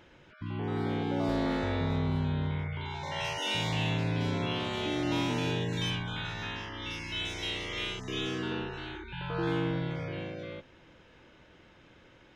Magical transformation
mystical, spell, fairy, sfx, teleport, soundeffect, magic, video-game, effect, fantasy, game, transformation